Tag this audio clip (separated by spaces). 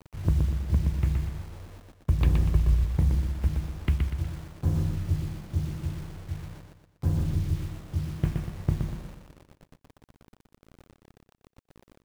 Bass-Drum 100bpm MrJimX Drums Alternative-Bass-Drum-Set 4-4 MrJworks works-in-most-major-daws MrJkicKZ groove Loop